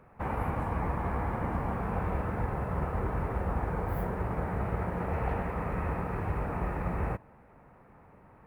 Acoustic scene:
street